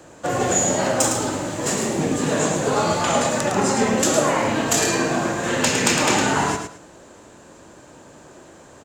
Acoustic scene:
cafe